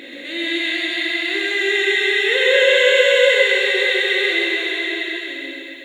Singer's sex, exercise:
female, arpeggios